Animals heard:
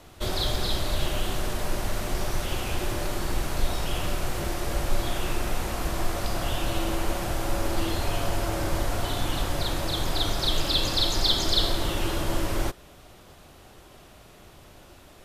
Ovenbird, Red-eyed Vireo